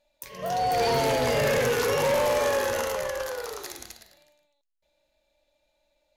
cheering sound
using Voice Recorder on Samsung Galaxy Note 9 record my own voice.
then mix them using Audacity.
cheer, cheering, clap, clapping, glad, positive, reaction, win